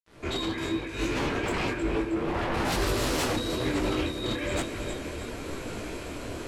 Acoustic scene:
subway station